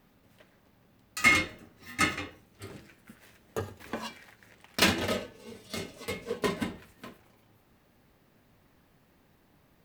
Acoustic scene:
kitchen